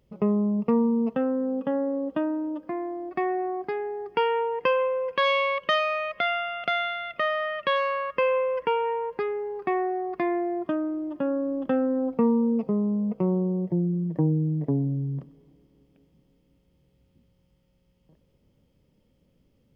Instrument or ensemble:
electric guitar